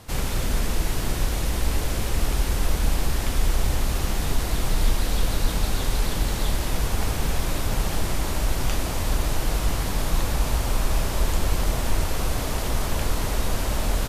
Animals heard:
Ovenbird